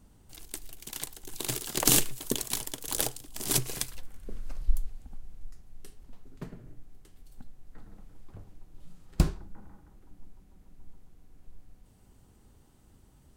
congélateur craquements
Zoom H4, Sony MDR7509, wavelab 5 editing for better rendering (EQ, HPF, compression, stereo).
Subtle spatialized details of crackling ice in my freezer to produce a very organic feeling sound.
freezer, fridge, home-recording, organic, house